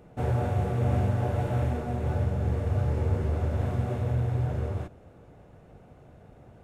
Creature Voice Mantra
A group of voices, it is not clear what they want. Probably something for the greater good... of evil! Own voice recording and Granular Scatter Processor.
Recorded with a Zoom H2. Edited with Audacity.
Plaintext:
HTML:
action, video-game, role-playing-game, rpg, voices, game-sound, ghosts, transition, dark, game-design, fantasy, scary, adventure, feedback, sci-fi, horror, creepy